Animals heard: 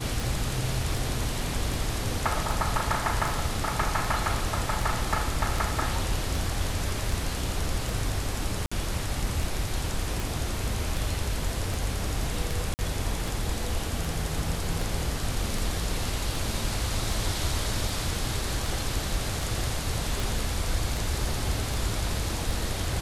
Yellow-bellied Sapsucker